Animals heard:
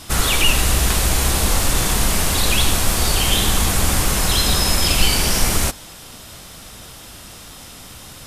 Black-throated Green Warbler, Red-eyed Vireo